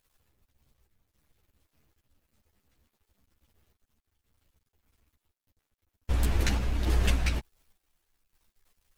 Four Thunder Claps from a line of storms that passed through Owensboro in Western KY Dec 10 2021. Sorry but I did not edit the clipping - which is not really that bad.